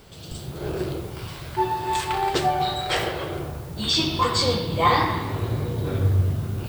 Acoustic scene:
elevator